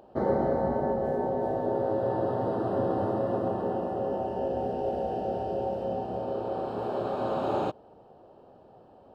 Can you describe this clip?
sons modificados 3
nature chicken resonator time-stretch pitch-shift sound-processing sound-effect
chicken, nature, pitch-shift, resonator, sound-effect, sound-processing, time-stretch